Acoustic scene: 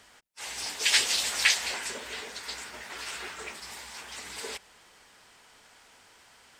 restroom